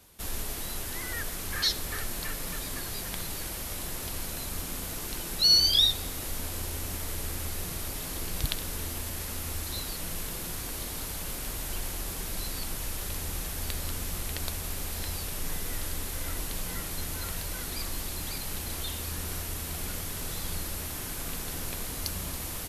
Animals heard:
Erckel's Francolin, Hawaii Amakihi